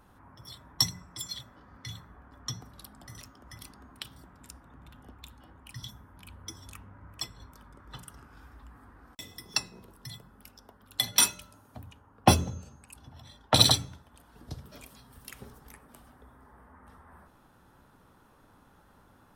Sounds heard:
cutlery dishes